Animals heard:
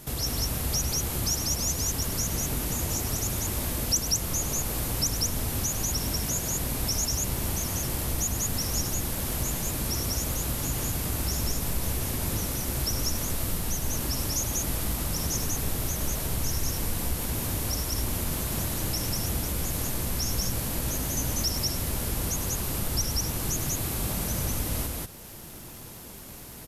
White-crowned Sparrow